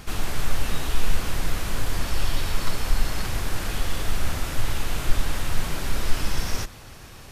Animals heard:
Dark-eyed Junco, Northern Parula